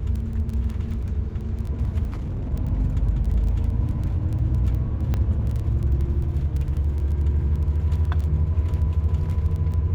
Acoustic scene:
car